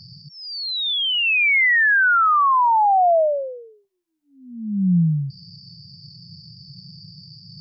Cartoon Falling Whistle
A cartoon-ish falling sound created by me in Chiptone.